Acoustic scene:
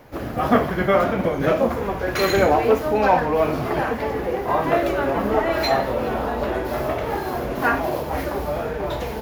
crowded indoor